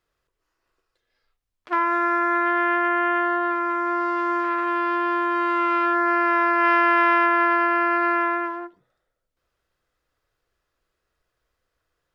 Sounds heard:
trumpet, brass instrument, musical instrument, music